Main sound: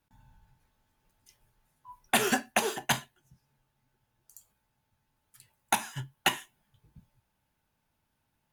cough